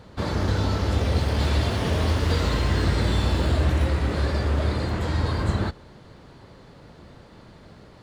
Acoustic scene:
street